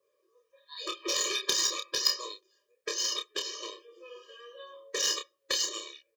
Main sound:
cough